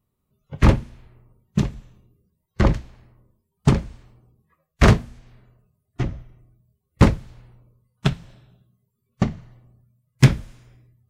foot stomps ok